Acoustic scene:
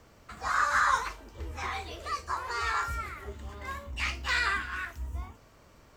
park